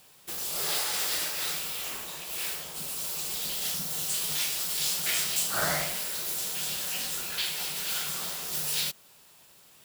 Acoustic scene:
restroom